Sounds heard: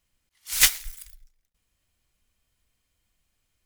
glass